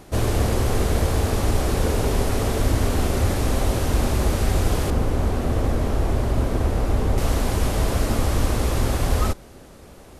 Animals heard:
Canada Goose